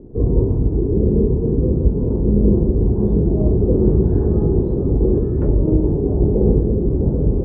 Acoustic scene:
residential area